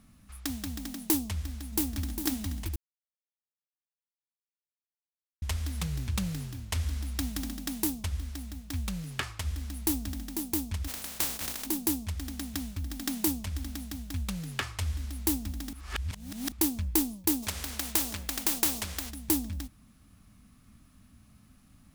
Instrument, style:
drum kit, latin